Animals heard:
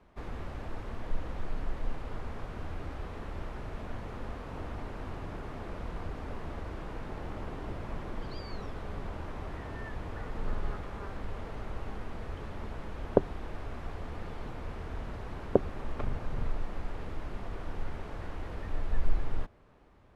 Erckel's Francolin, Hawaii Amakihi